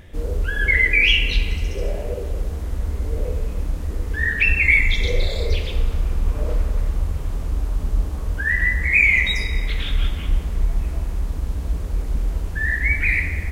The best time of year to record those blackbirds is the springtime. This track was recorded in the middle of April.
For this I use some Panasonic microphone capsules, I had fixed to a board, which are about 50 cm apart, covered with a DIY windshield, the rather good FEL Battery Microphone Amplifier BMA1 and the iriver ihp-120 recorder.